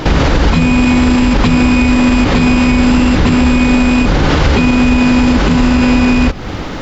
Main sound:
slide rail